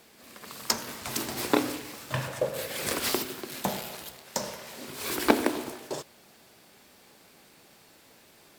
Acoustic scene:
elevator